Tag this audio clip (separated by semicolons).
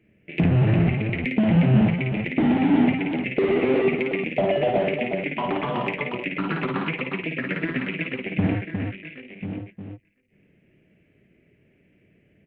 120bpm; arpeggio; bass; harmonic; melodic; sequence; synth